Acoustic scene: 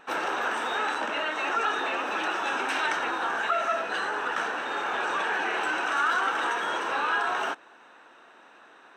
subway station